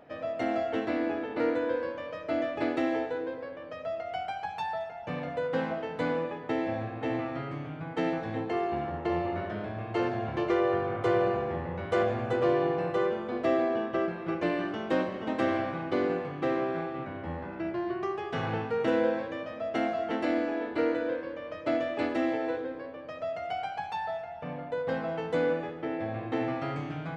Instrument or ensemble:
solo piano